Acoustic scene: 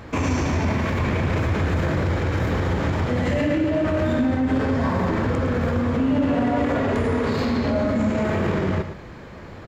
subway station